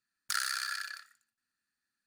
Vibraslap Very Short
A 'Latin Percussion' vibraslap recorded with an Audio Technica AT2035 via MOTU Ultralight MK III using Apple Sound Tracks Pro. This is a very short decay.